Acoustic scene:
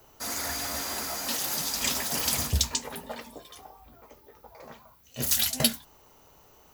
restroom